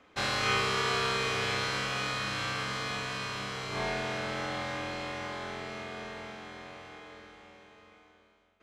Processed Prepared Piano 2
Created in u-he's software synthesizer Zebra, recorded live to disk in Logic, processed in BIAS Peak.
abstract, metallic, prepared-piano, processed, synthesized